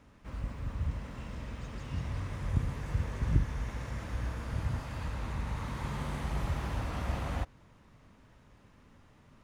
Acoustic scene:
street